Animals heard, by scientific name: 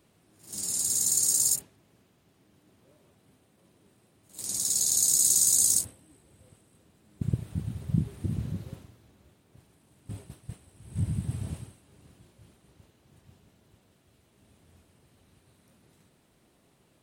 Chorthippus biguttulus